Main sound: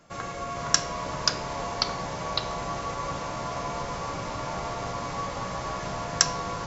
valve